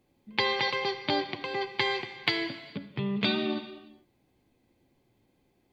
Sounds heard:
electric guitar, guitar, plucked string instrument, musical instrument, music